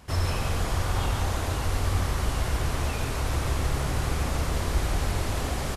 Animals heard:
Song Sparrow